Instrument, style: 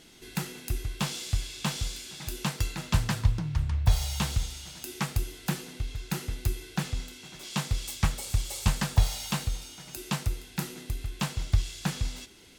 drum kit, afrobeat